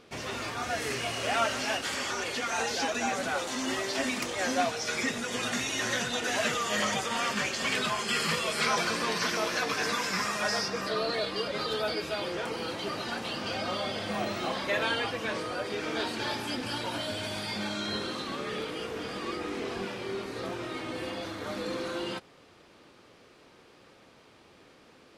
Turkish busineses Danforth Avenue Toronto
Recorded with a Roland R05 and accessory microphone as I walked along Danforth Avenue, west of Greenwood Avenue in Toronto. Walking past several Turkish businesses, soon after nightfall during Ramadan.
Canada, field-recording, night-fall, Ramadan, Toronto, Turkish-market